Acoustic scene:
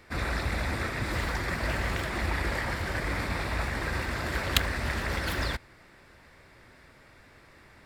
park